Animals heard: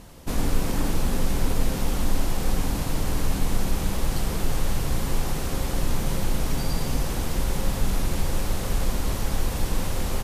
Black-throated Green Warbler